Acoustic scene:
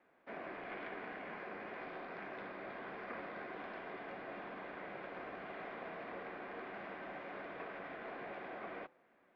restaurant